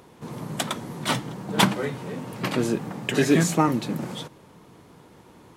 Its a window closing from open position, this is designed to mask a car door closing.
closing, glas, glass, wind, window